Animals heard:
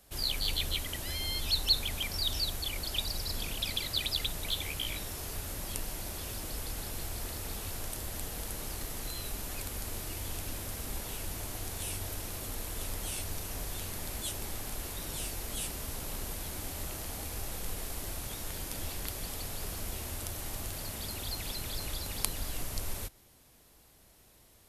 Eurasian Skylark, Hawaii Amakihi